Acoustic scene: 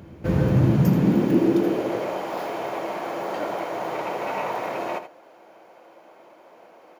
subway station